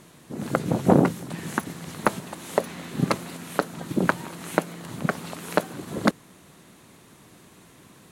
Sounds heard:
walk and footsteps